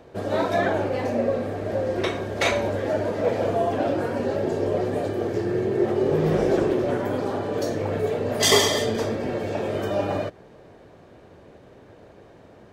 Café Atmo loop
Atmospheric sound recording of a local coffee shop in Mannheim, Germany.
ambient, Starbucks, background, field-recording, atmos, atmosphere, atmo, background-sound, ambiance, ambience, general-noise, Caf, Coffee-shop, atmospheric, soundscape